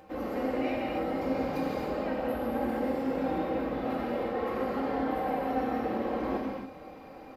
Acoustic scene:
crowded indoor